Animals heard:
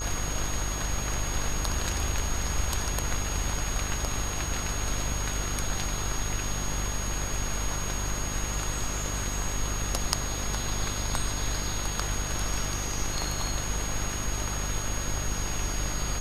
Black-throated Green Warbler, Blackburnian Warbler, Ovenbird